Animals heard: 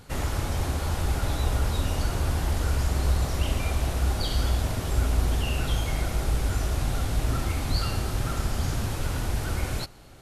American Crow, Gray Catbird